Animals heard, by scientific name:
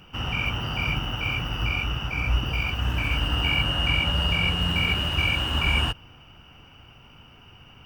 Oecanthus fultoni